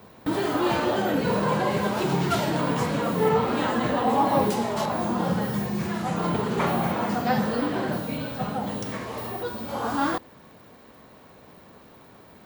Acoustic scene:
crowded indoor